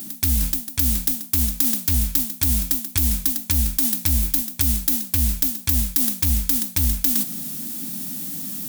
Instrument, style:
drum kit, rock